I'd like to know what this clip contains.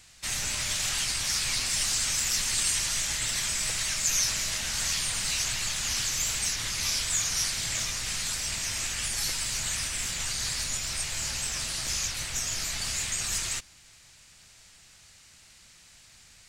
Birds nests in a french town, (Joué-lès-Tours)
recorded with zoom H4n at night, in november 2015.
birds, nest, squawking